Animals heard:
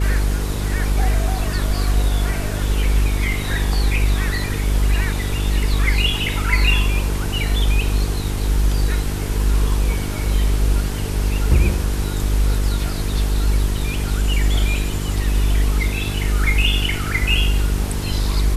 White-browed Robin-Chat